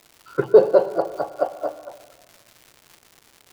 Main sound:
laughter